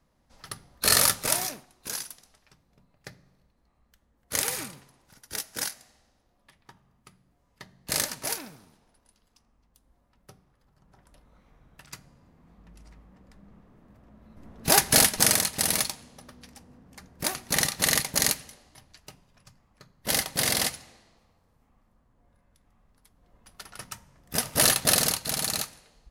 13092014 gronów retreading 002
Fieldrecording made during field pilot reseach (Moving modernization
project conducted in the Department of Ethnology and Cultural
Anthropology at Adam Mickiewicz University in Poznan by Agata Stanisz and Waldemar Kuligowski). Sound recorded in the retreading company in Gronów. Recordist: Adrianna Siebers. Editor: Agata Stanisz
roadside, gron, w, road, lubusz, retreading, fieldrecording, noise, poland, car, machine